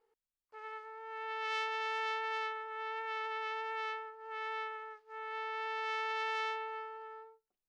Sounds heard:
trumpet, brass instrument, musical instrument, music